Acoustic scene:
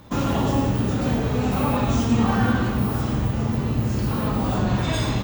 crowded indoor